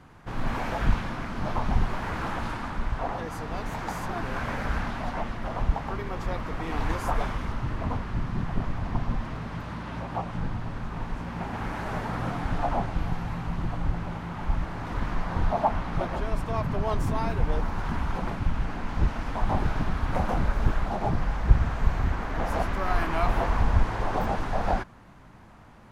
BB 0104 commentary
Ambient stereo recording taken on the pedestrian walkway of the Brooklyn Bridge on the Brooklyn side. Recorded April 11, 2011 using a Sony PCM-D50 recorder with built-in microphones. Conversation, bicycles, traffic and wind noise.
bicycles, Brooklyn-side, built-in-mic, people, Sony, traffic, traffic-noise, wikiGong